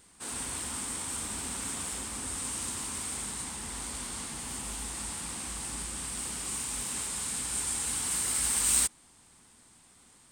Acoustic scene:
street